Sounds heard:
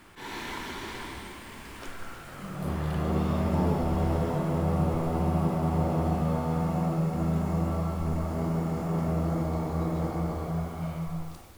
singing, human voice